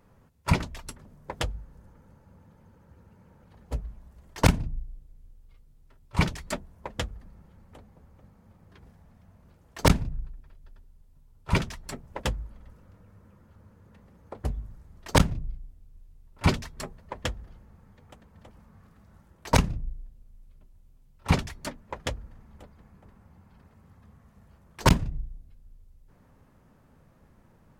Clip featuring a Mercedes-Benz 190E-16V driver's door being opened and closed. Recorded with a Rode NT1a in the passenger seat, where a listener's head would be.
benz, dyno, door, dynamometer, vehicle, slam, vroom, car, engine, mercedes